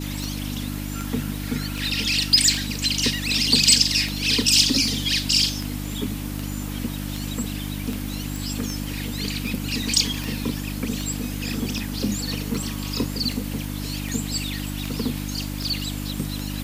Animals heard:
White-browed Sparrow-Weaver